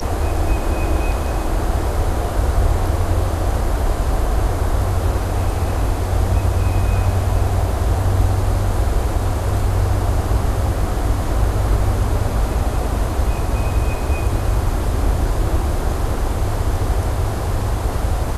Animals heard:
Tufted Titmouse